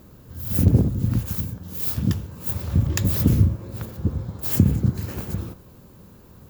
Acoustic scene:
residential area